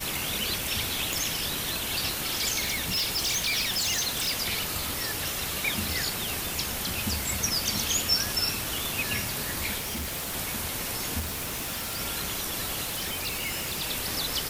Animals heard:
White-browed Sparrow-Weaver